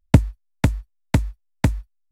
kick 120bpm01-16
120bpm, beat, drum, drum-loop, drums, kick, loop, quantized, rhythm